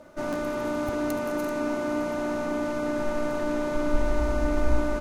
Machine Whirring
Some machine recorded through a grate in the ground.
binaural, hum, industrial, machine